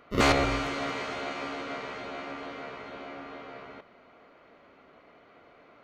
stret98ch
Time stretched saw wave with time stretched reverb and time stretched delay. Thats the result.